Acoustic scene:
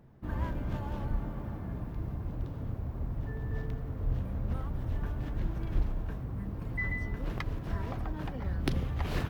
car